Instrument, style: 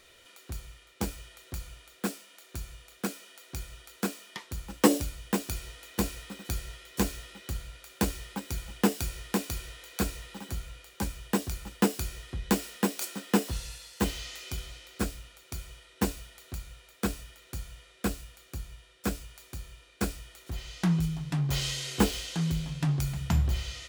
drum kit, rock